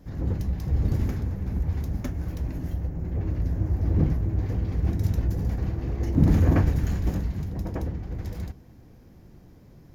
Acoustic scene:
bus